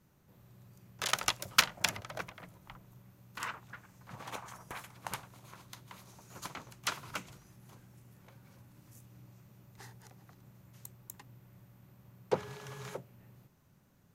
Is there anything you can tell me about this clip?
Office environment
General atmosphere inside an office. Numerous sound elements such as photocopiers faxes, mouse movements, computers etc ...